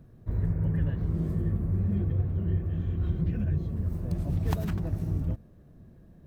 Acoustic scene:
car